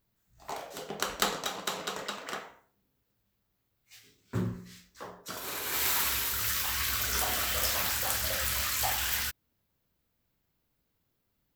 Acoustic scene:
restroom